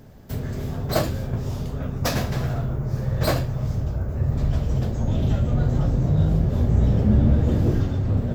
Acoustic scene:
bus